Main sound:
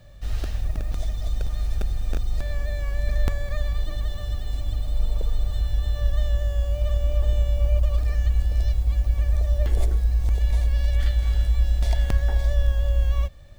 mosquito